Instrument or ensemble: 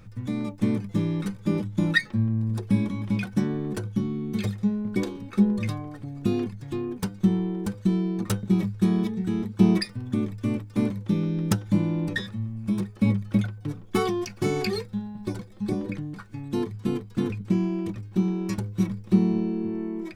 acoustic guitar